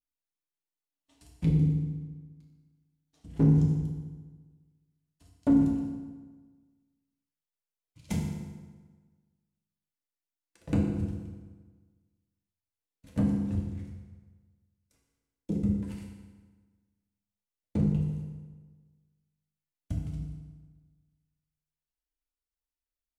Throwing logs of wood on a small pile. Choose the right sound snippet for your purpose.